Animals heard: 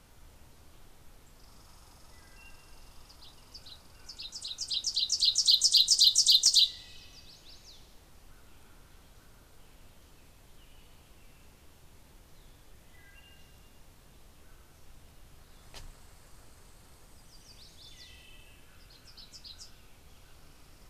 American Crow, American Robin, Blue-headed Vireo, Chestnut-sided Warbler, Ovenbird, Red Squirrel, Wood Thrush